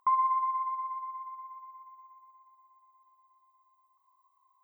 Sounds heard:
piano, keyboard (musical), musical instrument, music